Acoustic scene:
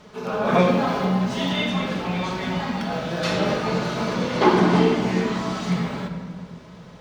cafe